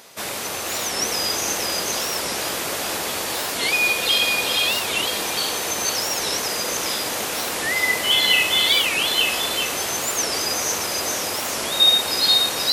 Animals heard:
Black-throated Green Warbler, Hairy Woodpecker, Hermit Thrush, Ovenbird